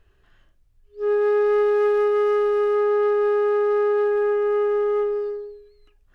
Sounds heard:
wind instrument and woodwind instrument, musical instrument, music